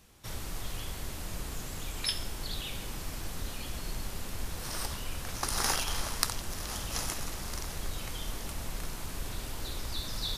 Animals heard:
Blackburnian Warbler, Hairy Woodpecker, Ovenbird, Red-eyed Vireo